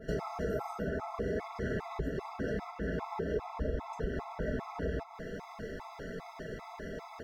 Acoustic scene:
subway